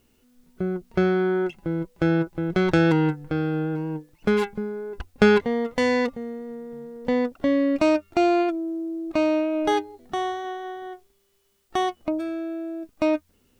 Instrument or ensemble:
acoustic guitar